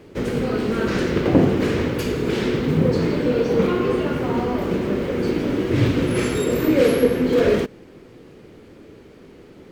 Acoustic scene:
subway station